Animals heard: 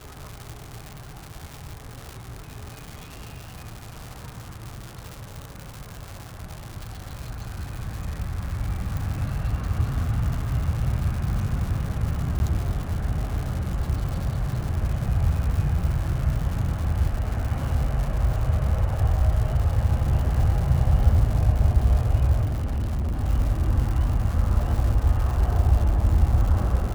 Canada Goose, Red-winged Blackbird, Tufted Titmouse, unidentified bird